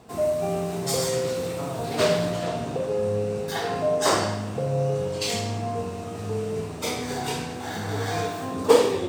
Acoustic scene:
cafe